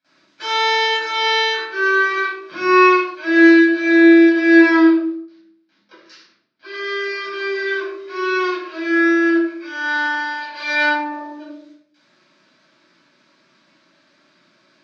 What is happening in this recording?
violin practise 01
Recording of my son practising his violin for the first time, at home. It's a piece of danish music, writtien by Halfdan Rasmussen and Daniel Helldén and its called "Blæsten har så travlt". Roughly translated to "the wind is in a hurry".
Recorded with a TSM PR1 portable digital recorder, with external stereo microphones. Edited in Audacity 1.3.5-beta on ubuntu 8.04.2 linux.
music, practise, violin